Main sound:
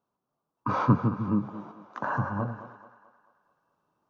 laughter